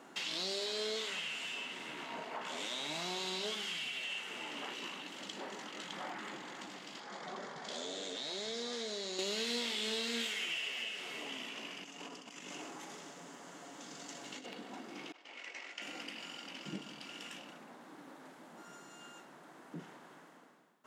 Audio of a large tree branch being sawed with a chainsaw near the University of Surrey lake. I have reduced frequencies below 100Hz due to wind interference. The recorder was approximately 20 meters from the chainsaw.
An example of how you might credit is by putting this in the description/credits:
The sound was recorded using a "Zoom H6 (XY) recorder" on 9th February 2018.